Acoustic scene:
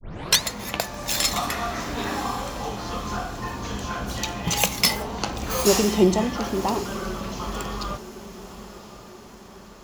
restaurant